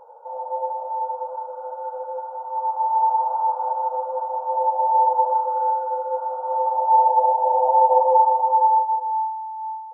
an ominous drone